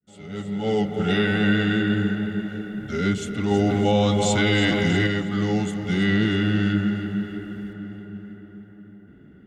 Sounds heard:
singing, human voice